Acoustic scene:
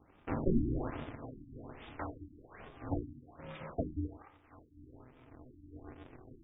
elevator